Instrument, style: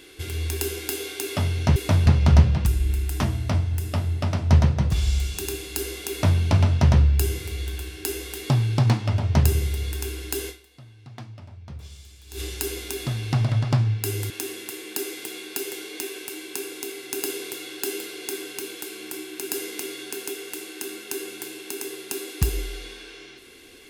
drum kit, jazz